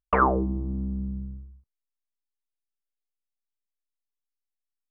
Sample06 (Acid303 B3-8-9-16)
A acid one-shot sound sample created by remixing the sounds of
synth, one-shot, tb, acid, 303